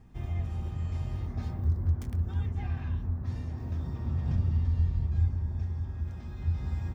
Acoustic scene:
car